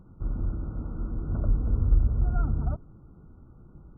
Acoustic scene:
car